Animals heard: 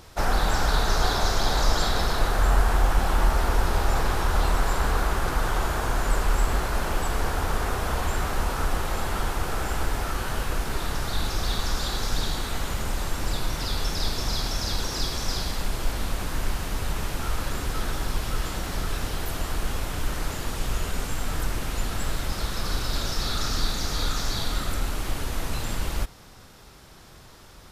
American Crow, Blackburnian Warbler, Ovenbird, Unknown